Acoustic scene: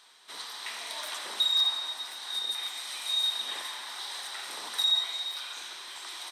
subway station